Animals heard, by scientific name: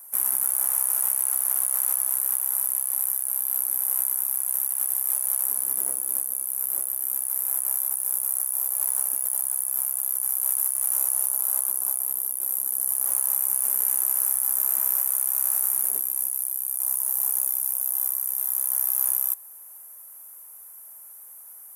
Gampsocleis glabra